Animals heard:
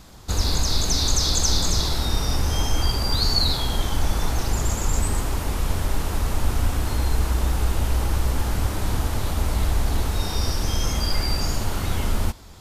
Black-capped Chickadee, Black-throated Green Warbler, Blackburnian Warbler, Eastern Wood pewee, Ovenbird